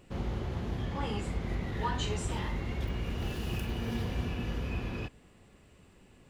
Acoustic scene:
subway